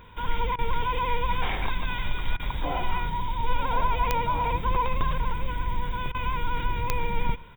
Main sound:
mosquito